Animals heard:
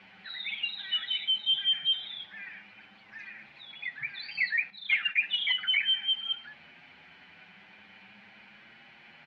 Sulphur-breasted Bushshrike